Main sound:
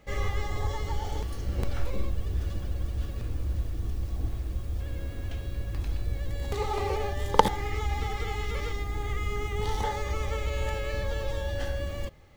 mosquito